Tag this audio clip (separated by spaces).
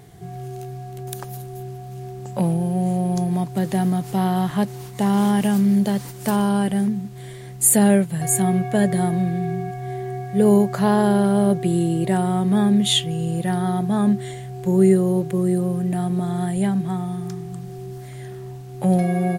meditation Sanskrit relaxation healing Om mantra